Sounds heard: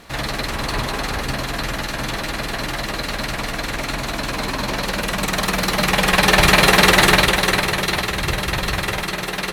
engine